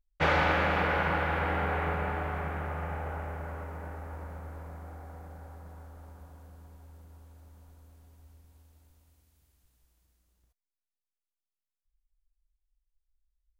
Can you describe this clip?
China End
This is a single gong hit meant to be used in conjunction with my Chinese percussion sample "China_Loop." Enjoy!
Loop, Chinese, Asia, Drums, Percussion, Eastern, China, Gong